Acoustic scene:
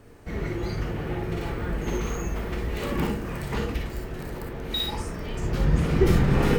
bus